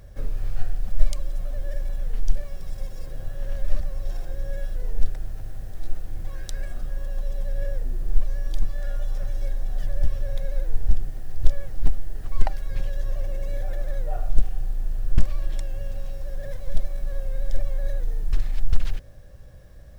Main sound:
mosquito